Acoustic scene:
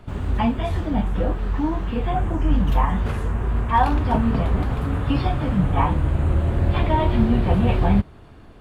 bus